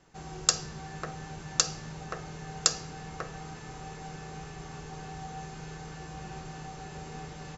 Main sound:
valve